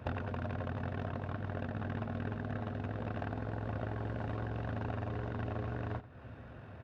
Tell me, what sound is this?
Thailand tuk tuk motorcycle taxi on board engine driving various stop start from exhaust left side on mic right side off mic
tuk, field-recording, motorcycle, taxi, exhaust